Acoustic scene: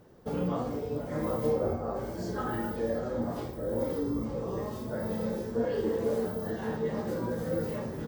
crowded indoor